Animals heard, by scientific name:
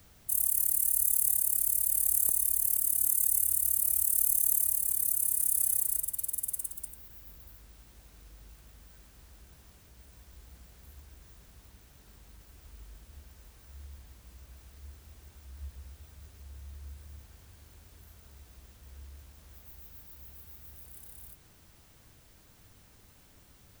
Bradyporus dasypus